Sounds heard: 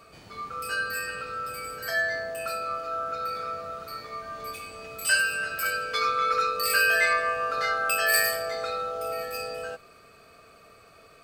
wind chime, chime, bell